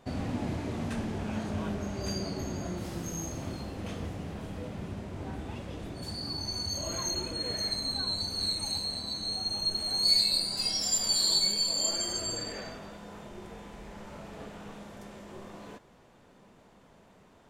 Victoria St tube station announce and Mind the Gap
General Ambience at London's Victoria Street Station tube (tunnel with narrow ceiling), medium crowded, walla. Two announcements: female voice about closed stations and security, male voice "mind the gap" (slightly distorted) Train comming and leaving squeaky. Recorded with Zoom H4 on-board mikes